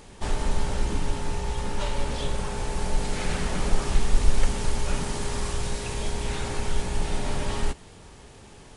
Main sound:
jackhammer